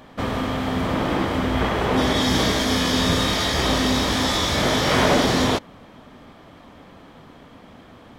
construction backhoe heavy digger echo1
backhoe, digger, heavy